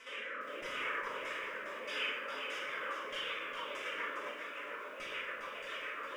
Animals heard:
Black-throated Green Warbler, Red-eyed Vireo, Unknown Mammal